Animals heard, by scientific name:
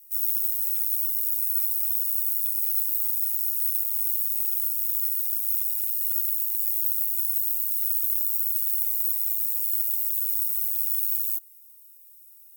Roeseliana roeselii